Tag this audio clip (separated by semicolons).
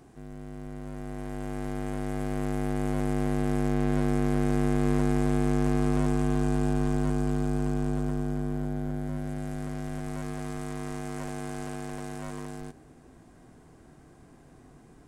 experimental; sound-trip; sound-enigma; electronic